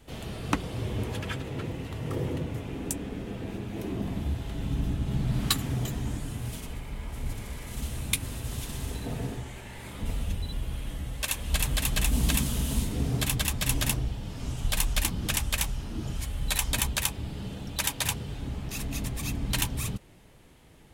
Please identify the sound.
19.07.12 mysterious feildrecording
19.07.2012: the old fieldrecording I found in my audio files. I don't remeber what it was and where exactly (for sure somewhere in Poznań). There is a lot of noise ans something really strange I can't recognize (somthing like typwriter or cashmaschine). This strange soundscape was recorded inside trhe car.
car, fieldrecording, hiss, hum, interior, machine, noise, Pozna, swooosh, wind